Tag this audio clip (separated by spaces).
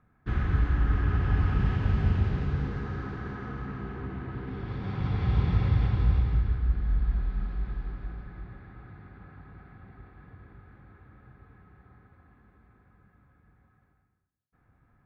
bass dark delay echo fx horror noise reverb vocal voice